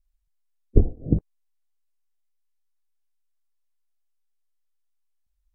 Heartbeat 5sec Int
A heartbeat every five seconds. Request by philosophile.